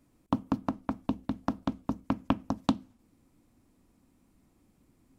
A sneaker-clad foot tapping on a tile floor. I recorded this for a project and am releasing it to help others, since I found a lack of toe tapping sounds here.